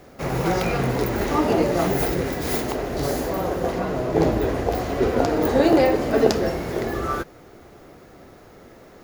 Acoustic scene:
crowded indoor